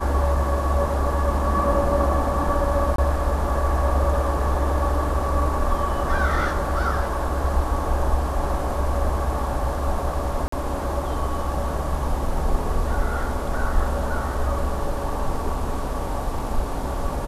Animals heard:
American Crow